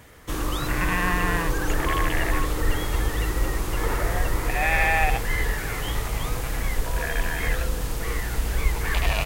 Scottish Highland
This is what I would call propper "field"-recording. This track was
recorded in the middle of April 2007 in Perthshire / Scotland. It all
sounds pretty scottish to me.
The gear I used was an AT 822 microphone with a windshield, a Prefer preamp and the Sony TCD - D 8 DAT recorder with the SBM device.